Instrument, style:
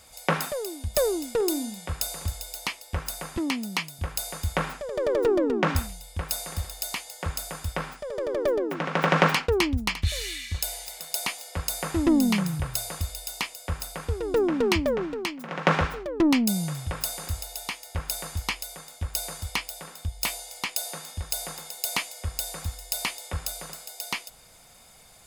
drum kit, latin